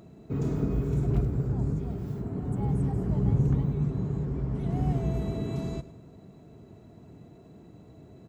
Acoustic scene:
car